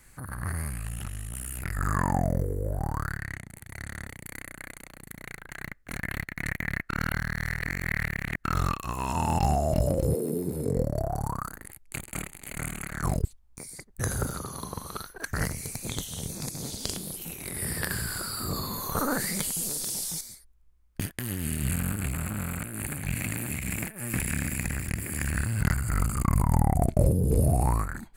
Vocal squish noises
effects, gurgle, human, Mouth, vocal, weird, wet